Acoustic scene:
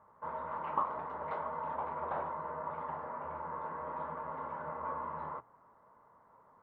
restroom